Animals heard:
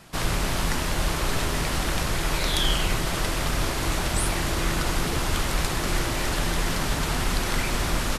unidentified bird